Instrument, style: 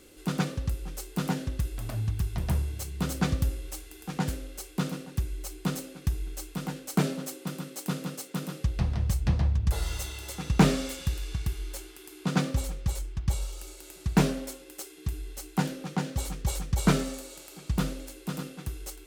drum kit, jazz